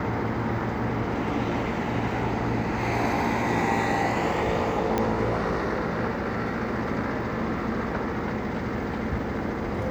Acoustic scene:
street